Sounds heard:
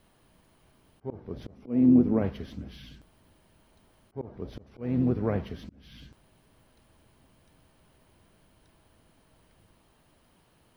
speech, human voice